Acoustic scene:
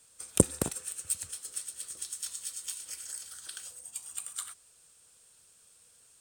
restroom